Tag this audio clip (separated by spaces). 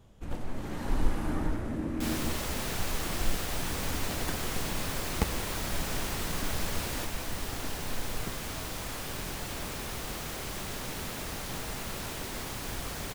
soundwalk orsi milan massobrio isola